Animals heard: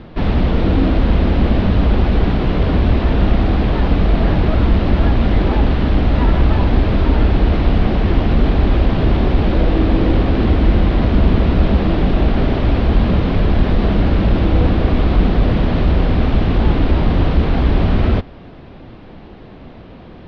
Canada Goose